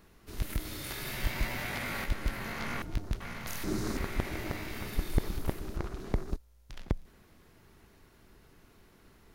2-bar dark ambient pad that rises and falls in pitch combined with a
rhythmic click/glitch in the 2nd half of the bar; made with Ableton
Live and Adobe Audition